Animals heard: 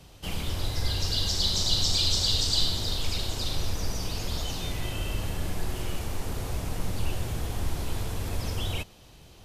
Chestnut-sided Warbler, Ovenbird, Red-eyed Vireo, Wood Thrush